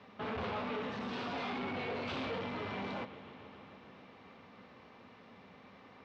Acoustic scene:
cafe